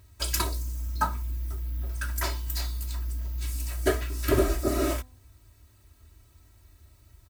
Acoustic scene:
kitchen